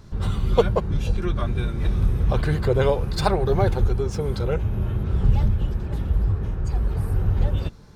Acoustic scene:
car